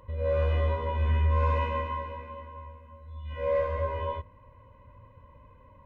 An effect made for an alien feel. With echoes. Made using speech synthesis and vocoding.